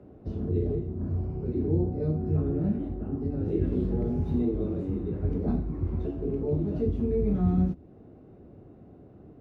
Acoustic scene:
crowded indoor